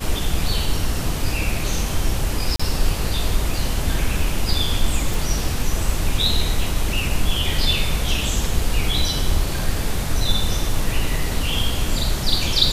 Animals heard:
Ovenbird, Red-eyed Vireo, Scarlet Tanager